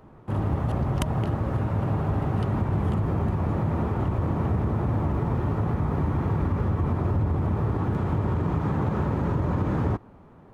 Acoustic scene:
car